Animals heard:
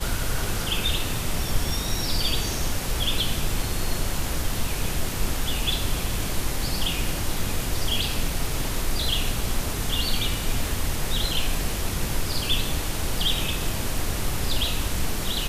Black-throated Green Warbler, Eastern Wood pewee, Red-eyed Vireo